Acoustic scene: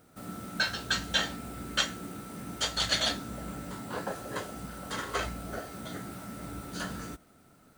kitchen